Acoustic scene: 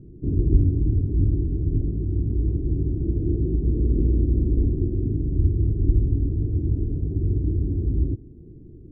car